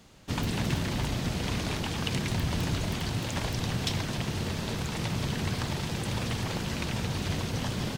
Thunderstorm aftermath. Sounds of a thunderstorm about 10 minutes after it left the area. So low rumbles and rain dripping. The sound was recorded using a YAMAHA AUDIOGRAM6 connected to a RadioShack brand Vocal Microphone.